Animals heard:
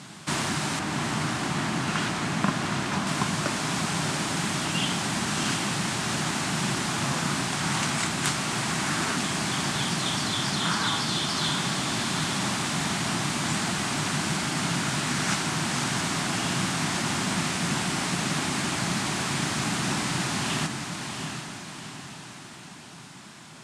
Ovenbird